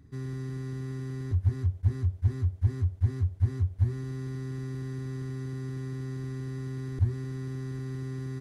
30 seconds of random vibration patterns, can be used to depict a phone's vibration or a vibrator / sex toy.